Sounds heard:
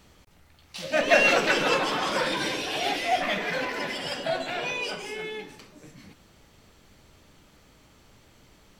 crowd, human group actions